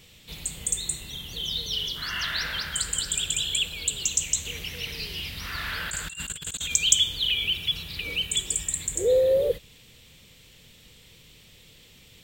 Linnunlaulu, lintuja metsässä, kevät / Birdsong, birds in the forest in the spring, robin ticking, wood pigeon hooting, other birds in the bg
Lintuja havumetsässä, punarinta tiksuttaa, sepelkyyhky huhuilee. Taustalla muita lintuja.
Paikka/Place: Suomi / Finland / Lohja, Karkali
Aika/Date: 08.05.2002
Bird, Birds, Field-Recording, Finland, Finnish-Broadcasting-Company, Forest, Linnunlaulu, Linnut, Lintu, Luonto, Nature, Soundfx, Spring, Suomi, Tehosteet, Wood-pigeon, Yle, Yleisradio